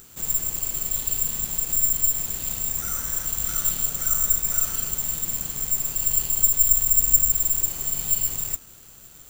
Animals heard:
American Crow, Black-throated Green Warbler, Red-eyed Vireo, Winter Wren